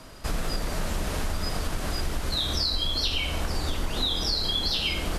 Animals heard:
Rufous-breasted Wren